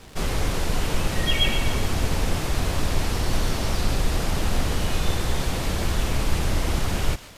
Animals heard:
Wood Thrush